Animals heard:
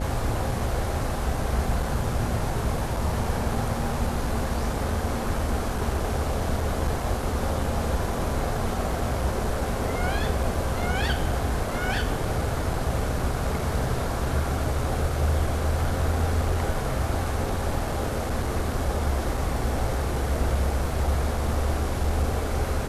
Wood Duck